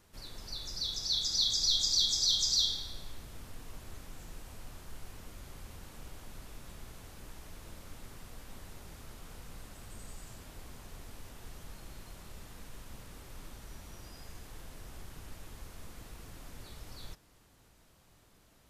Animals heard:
Black-throated Green Warbler, Blackburnian Warbler, Ovenbird